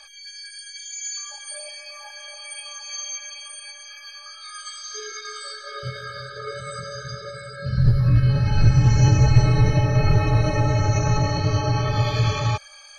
FlutesoftheNetherland 001 hearted
creepy, dark, eerie, mysterious, ominous, scary